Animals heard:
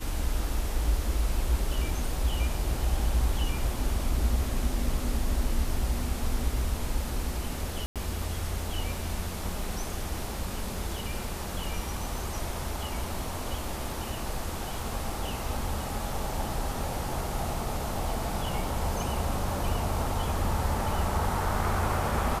American Robin, Brown-headed Cowbird